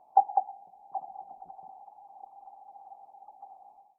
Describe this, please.
this sample is part of the icefield-library. i used a pair of soundman okm2 mics as contact microphones which i fixed to the surface of a frozen lake, then recorded the sounds made by throwing or skimming several stones and pebbles across the ice. wonderful effects can also be achieved by filtering or timestretching the files.
chill, cold, crack, field-recording, ice, lake, skid, winter